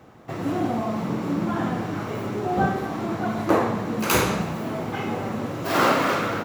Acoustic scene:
crowded indoor